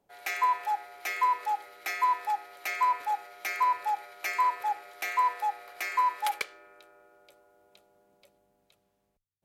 Käkikello kukkuu, lyö / Cuckoo clock strikes 12, both chiming and cuckooing
Käkikello lyö 12. Sekä kukkumiset että kellonlyönnit samanaikaisesti.
Paikka/Place: Suomi / Finland / Nummela
Aika/Date: 1980
Yle, Clock, Finnish-Broadcasting-Company, Mekaaninen, Finland, Chime, Yleisradio, Kello, Soundfx, Cuckoo, Kukkuminen, Strike, Kukkua, Cuckoo-clock, Tehosteet, Cuckooing, Field-recording, Suomi